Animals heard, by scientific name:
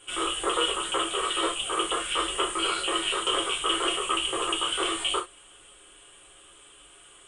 Boana bischoffi, Boana faber, Scinax perereca, Sphaenorhynchus surdus